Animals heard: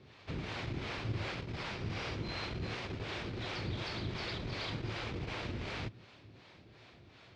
Black-throated Green Warbler, Ovenbird